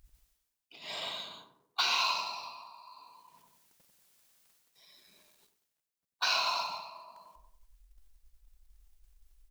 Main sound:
sigh